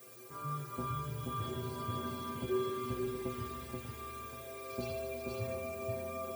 MS-BonPastor norm
Original Soundtrack composed & produced by Sara Fontán & Aalbers recreating a musical soundscape for the neighborhood of Bon Pastor from Barcelona.
Music, OST, Calidoscopi19, SaraFontan, BonPastor, Aalbers, Soundscapes